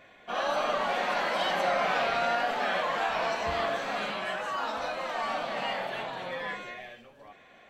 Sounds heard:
crowd, human group actions